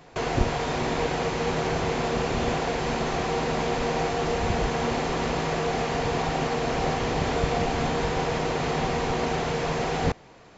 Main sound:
fan